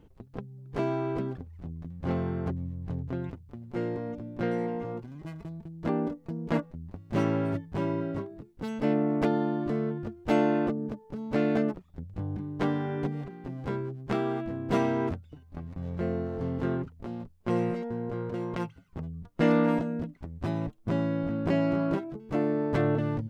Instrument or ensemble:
acoustic guitar